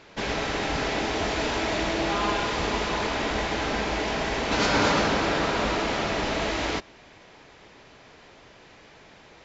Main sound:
fan